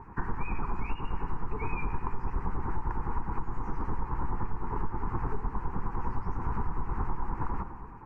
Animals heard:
Yellow-backed Oriole